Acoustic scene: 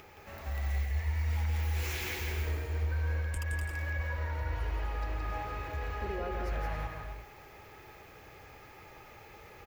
car